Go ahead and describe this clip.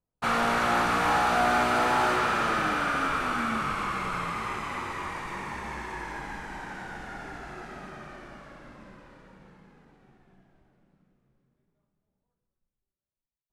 DynoJet Scion FR-S
This is a recording taken by a Tascam DR-40 interal mics mixed with external Sennhesier ME-66. Tascam recorded rear exhaust of a stock FR-S on a dynojet while Sennhesier recorded engine bay.
Mixed to generate what it was like to stand in the room at the side of the car.
BRZ, field-recording, Subaru, Toyota, engine, frs, scion, fr-s, rev, dyno